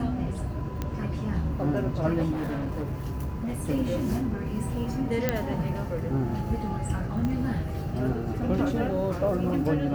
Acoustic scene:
subway